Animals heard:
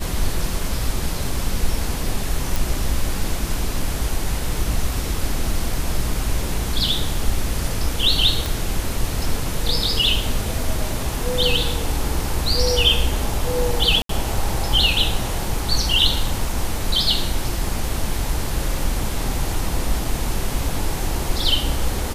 Mourning Dove, Red-eyed Vireo, Unknown